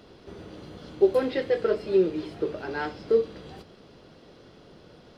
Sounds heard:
subway and metro and underground, rail transport, vehicle